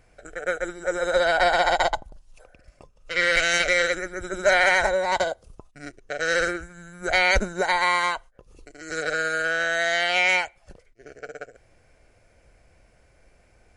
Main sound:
cow moo